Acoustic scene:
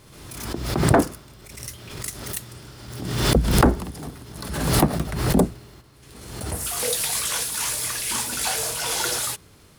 kitchen